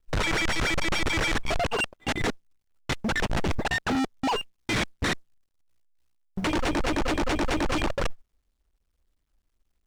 Is This All This Does
experimental, glitch, rythmic-distortion, bending, core, circuit-bent, coleco